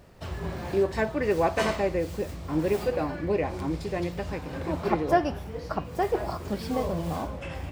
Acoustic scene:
restaurant